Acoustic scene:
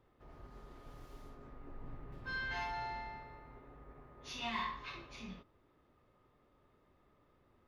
elevator